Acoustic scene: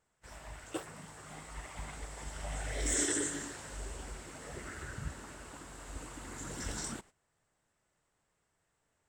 street